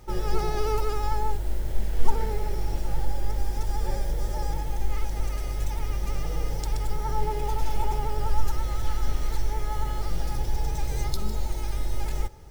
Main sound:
mosquito